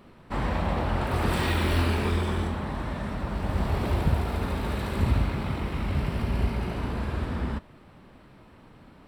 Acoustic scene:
residential area